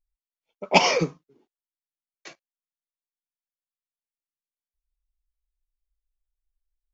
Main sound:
cough